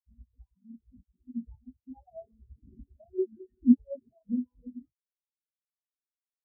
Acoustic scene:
street